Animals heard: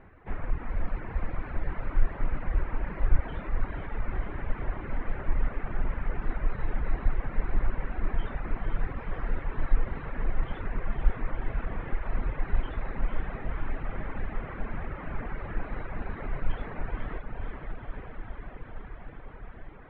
Golden-crowned Kinglet, Mountain Chickadee, Red-breasted Nuthatch, Western Tanager, Yellow-rumped Warbler